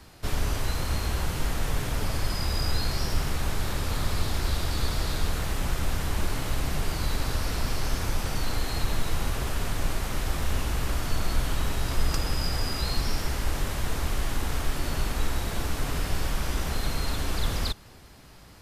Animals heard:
Black-capped Chickadee, Black-throated Blue Warbler, Black-throated Green Warbler, Ovenbird